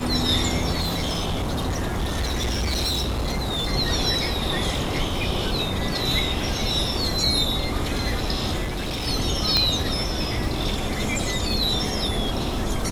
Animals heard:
unidentified bird